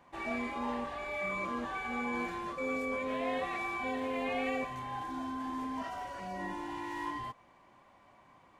scary clown music
effects, sounds, tone